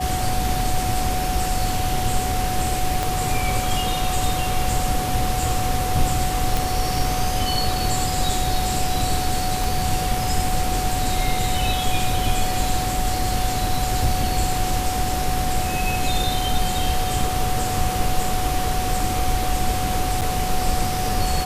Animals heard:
Black-throated Green Warbler, Eastern Chipmunk, Hermit Thrush